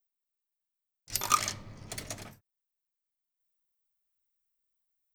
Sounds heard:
coin (dropping), domestic sounds and home sounds